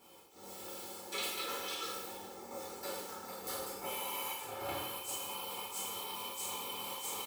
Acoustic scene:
kitchen